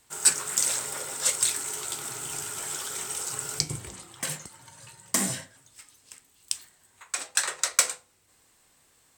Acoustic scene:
restroom